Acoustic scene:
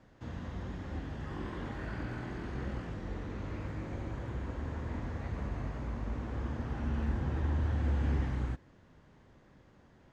street